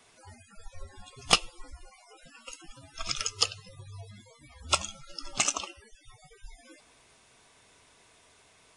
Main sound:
violin